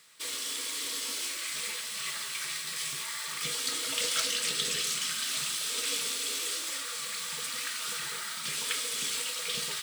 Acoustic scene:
restroom